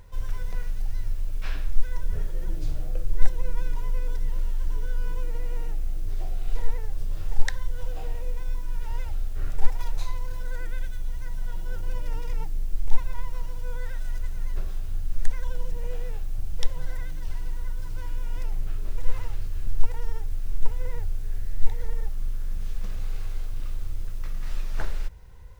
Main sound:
mosquito